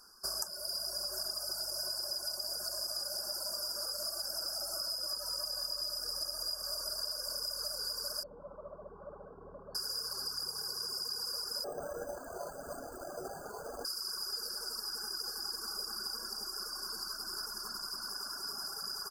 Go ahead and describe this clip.
Bench grinder start and stop 01
Electrical bench grinder being started and stopped immediately. Raw sound without further processing. Recorded with Tascam recorder DR-22WL + tripod.
In case you use any of my sounds, I will be happy to be informed, although it is not necessary. Recording on request of similar sounds with different technical attitude, procedure or format is possible.
bench, button, construction, factory, grinder, industrial, machine, machinery, mechanical, metal, noise, scrape, steel, tools, whir, work